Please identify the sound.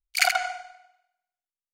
A snippet from my morning granular session, which I then cleaned and processed.
application, chat, computer, futuristic, game, grains, granular, interface, notification, sci-fi